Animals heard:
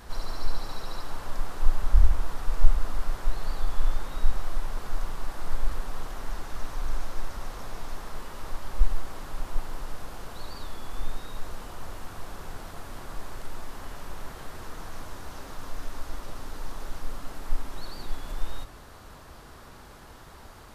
Eastern Wood pewee, Pine Warbler